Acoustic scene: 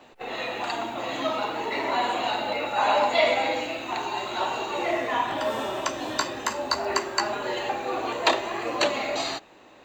cafe